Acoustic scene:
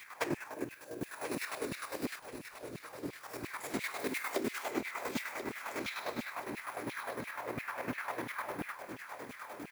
elevator